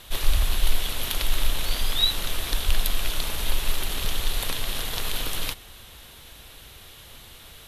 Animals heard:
Hawaii Amakihi